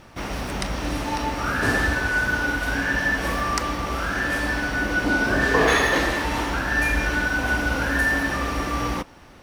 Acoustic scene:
cafe